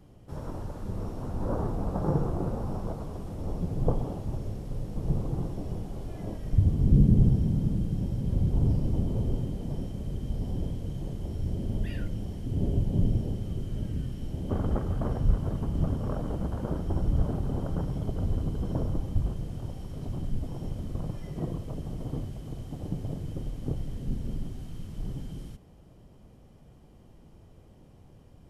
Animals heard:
Long-tailed Manakin